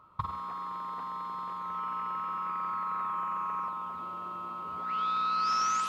Short radio 'burst'. Somewhat noisy and perhaps useful as percussion.